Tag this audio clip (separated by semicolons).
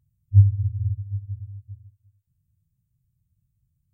sea; vibrations; monster; planet; undersea; creature; underwater; alien; sea-monster; science-fiction; sci-fi; danger